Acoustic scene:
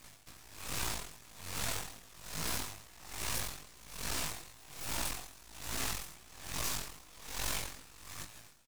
residential area